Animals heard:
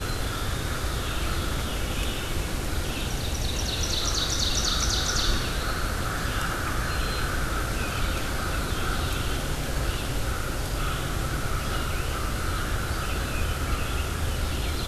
American Crow, Ovenbird, Red-eyed Vireo, Veery